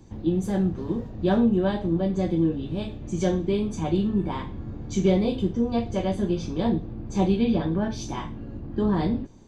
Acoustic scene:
bus